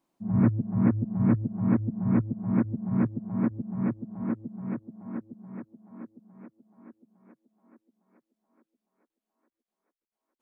The Torrent
Reversed and delayed falling synth melody
[BPM: 105]
[Key: ~A minor]
Arp, The, FX, Delay, Loop, Water, Bounce, Reverb, Peer-to-Peer, BPM, Synth, Torrent, Rvb, 105, minor, Drowning